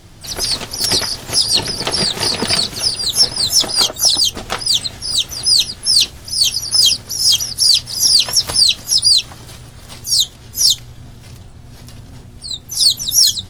Chicks Chirp2
Bantam chicks chirping, recorded using an Olympus VN-6200PC digital voice recorder. This is an unedited file.
bantam, chick, chirp, peep